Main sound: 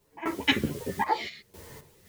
laughter